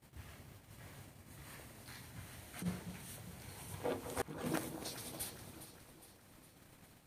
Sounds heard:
footsteps